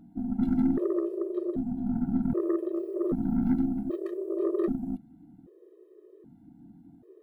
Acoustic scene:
car